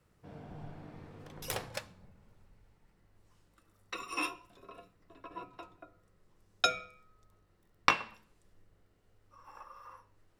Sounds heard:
microwave oven, domestic sounds and home sounds